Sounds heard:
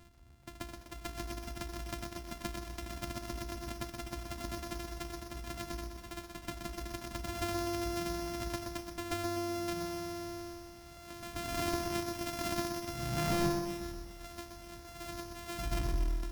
bell ringing, door open close, footsteps, keyboard typing, keychain